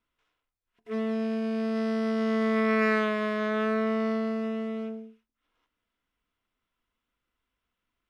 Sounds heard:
wind instrument and woodwind instrument, musical instrument, music